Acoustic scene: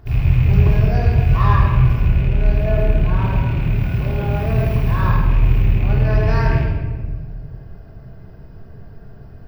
car